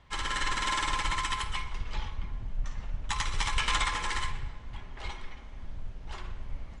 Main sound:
jackhammer